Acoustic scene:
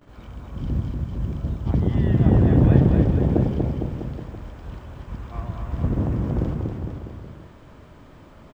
residential area